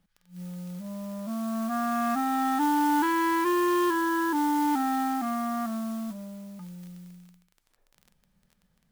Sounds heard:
wind instrument and woodwind instrument, musical instrument, music